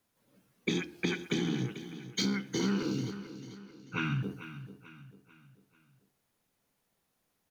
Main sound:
throat clearing